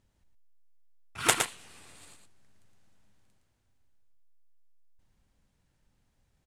Sound of a match being ignited. Close interior recording.